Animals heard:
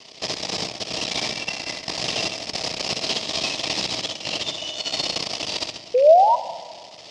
Red-eyed Vireo, Scarlet Tanager, Wood Thrush, Yellow-rumped Warbler